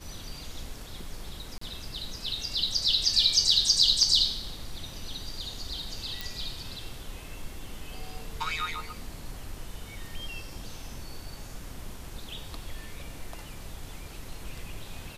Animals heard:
American Robin, Black-throated Green Warbler, Eastern Wood pewee, Ovenbird, Red-breasted Nuthatch, Red-eyed Vireo, Wood Thrush